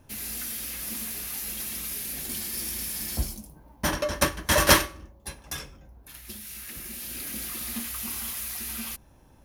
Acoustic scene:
kitchen